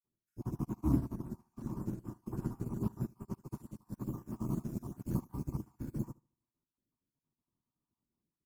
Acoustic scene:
subway